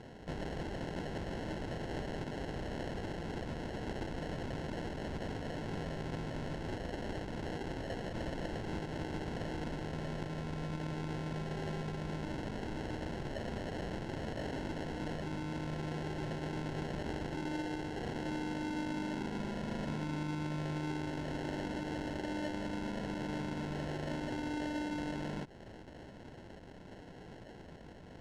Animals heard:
Black-and-white Warbler, Black-throated Blue Warbler, Ovenbird, Red-eyed Vireo